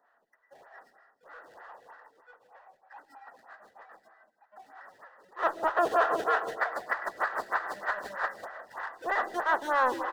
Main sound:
laughter